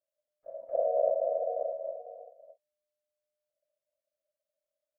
thunder edit
Thunderous rumbling for a storm in a game environment
nature, game, storm, environment, rumbling, thunder